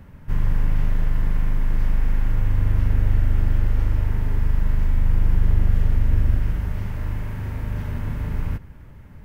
011-Road works (from house)
Blumlein stereo (MKH 30), recorded with AETA 4Minx in november with a the door slightly opened; unedited
clock, indoor, low, motor, road, rumble, Works